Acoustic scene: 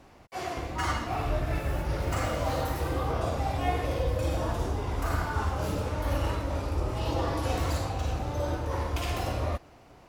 restaurant